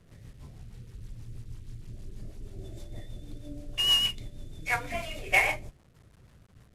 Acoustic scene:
elevator